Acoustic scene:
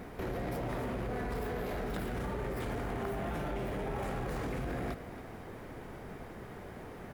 subway station